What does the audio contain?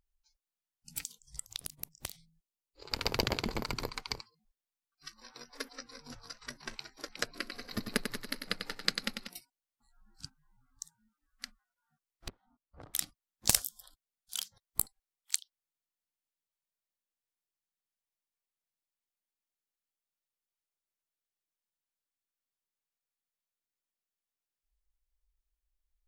A foil/plastic packet of ibuprofen being shaken, popped, tapped, scraped and crumpled.
Microphone: Zoom H2